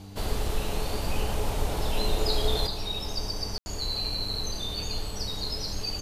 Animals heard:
Eastern Wood pewee, Red-eyed Vireo, Winter Wren